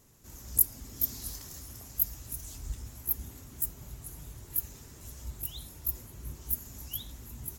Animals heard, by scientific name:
Pholidoptera griseoaptera